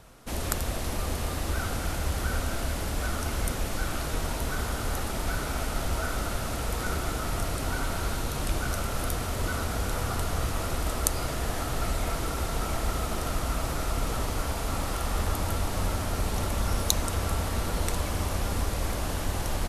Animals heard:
American Crow, Canada Goose